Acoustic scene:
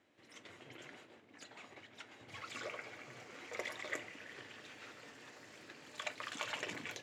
kitchen